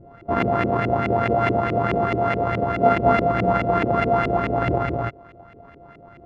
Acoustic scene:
subway